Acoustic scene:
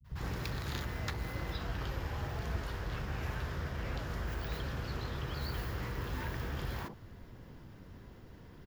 park